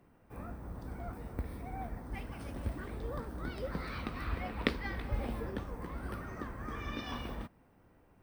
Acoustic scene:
park